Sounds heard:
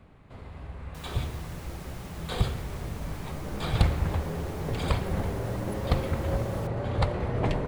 hammer, tools